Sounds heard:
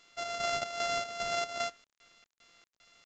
writing, domestic sounds and home sounds